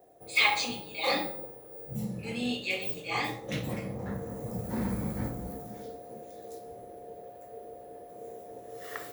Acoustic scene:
elevator